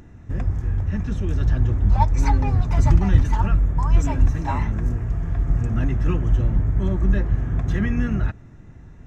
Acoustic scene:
car